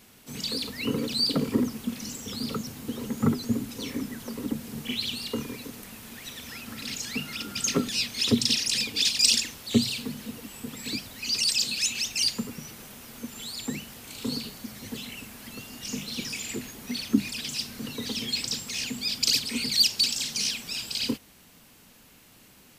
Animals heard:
Superb Starling, White-browed Sparrow-Weaver